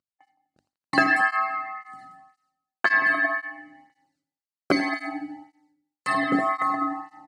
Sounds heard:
thump and thud